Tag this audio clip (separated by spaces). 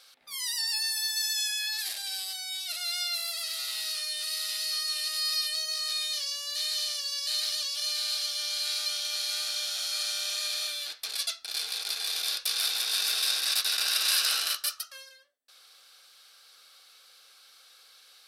balloon Squeaky inflate